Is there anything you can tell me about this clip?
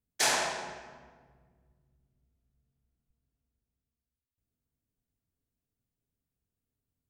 One of a series of sounds recorded in the observatory on the isle of Erraid